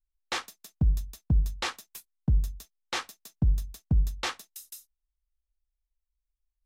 Hip Hop Loop
Easy Hip Hop/Rap Loop